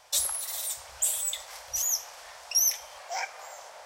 Two Long-tailed Macaques calling to each other. Recorded with a Zoom H2.
field-recording, macaque, monkey, primates, squeak, zoo